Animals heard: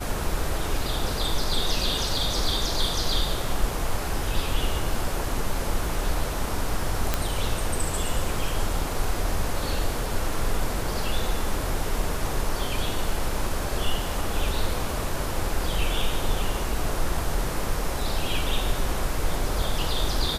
Ovenbird, Red-eyed Vireo